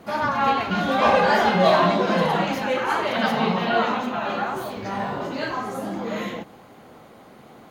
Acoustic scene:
crowded indoor